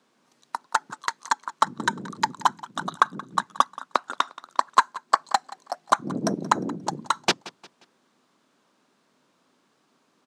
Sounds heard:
animal